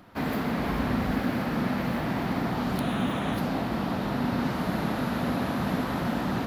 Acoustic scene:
subway station